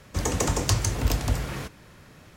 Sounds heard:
keyboard typing